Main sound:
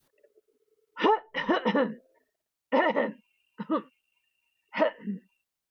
throat clearing